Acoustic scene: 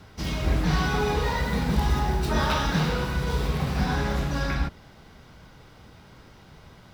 restaurant